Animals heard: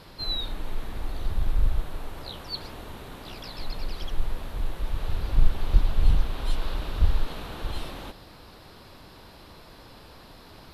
Eurasian Skylark, Hawaii Amakihi